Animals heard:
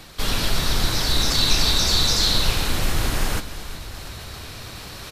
Ovenbird, Red-eyed Vireo